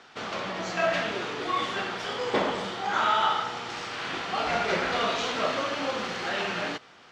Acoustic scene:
cafe